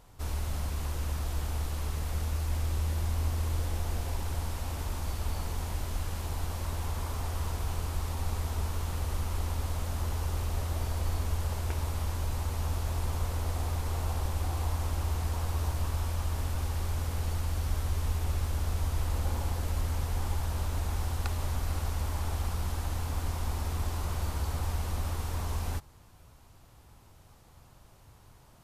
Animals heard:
Black-throated Green Warbler